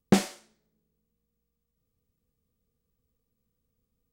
dry snare center 07
Snare drum recorded using a combination of direct and overhead mics. No processing has been done to the samples beyond mixing the mic sources.
acoustic, drum, dry, instrument, multi, real, snare, stereo, velocity